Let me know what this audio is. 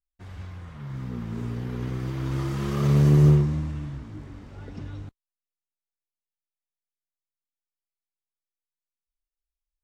small car driving fast
ambient, driving, field-recording